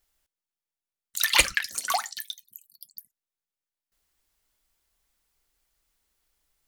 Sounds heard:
water